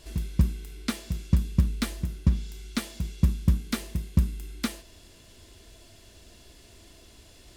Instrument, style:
drum kit, rock